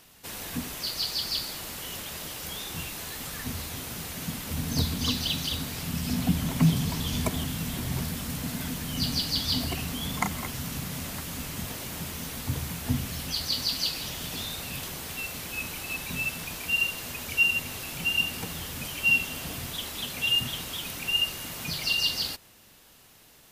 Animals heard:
African Pied Wagtail, White-browed Robin-Chat